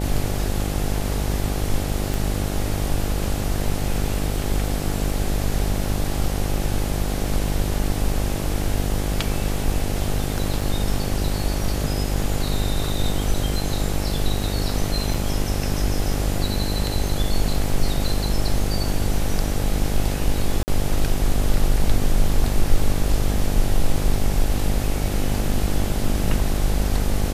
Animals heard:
Winter Wren